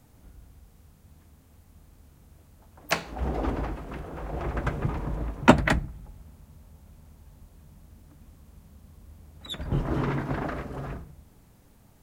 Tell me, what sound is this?
Liukuovi, laiva / Sliding door, wooden, on a bridge of a small ship, open and close, various
Puinen liukuovi pienen laivan komentosillalla, auki ja kiinni. Erilaisia.
Paikka/Place: Suomi / Finland / Hamina
Aika/Date: 01.10.1984